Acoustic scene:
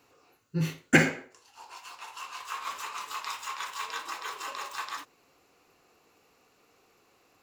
restroom